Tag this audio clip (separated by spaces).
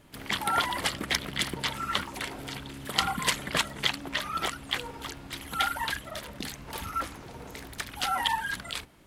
bottle shaking swing